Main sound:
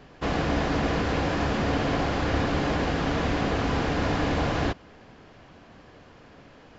fan